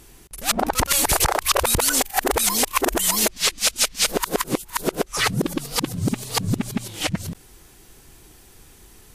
A recording of a vinyl record pulled backwards after playing a hip hop beat.
beat, turntable, kick, dj, hip, hop